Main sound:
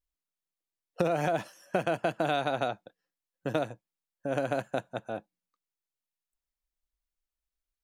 laughter